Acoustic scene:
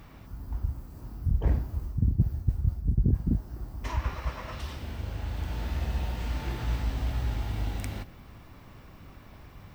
residential area